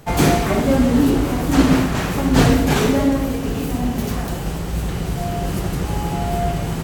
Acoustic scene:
subway station